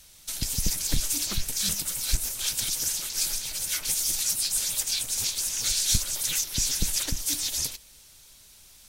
Just electricity. Was inspired by chidori effect from anime Naruto.